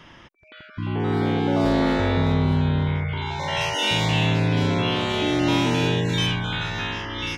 Magical transformation
mystical, spell, fairy, sfx, teleport, soundeffect, magic, video-game, effect, fantasy, game, transformation